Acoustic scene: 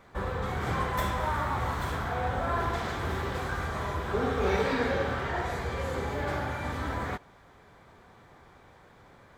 restaurant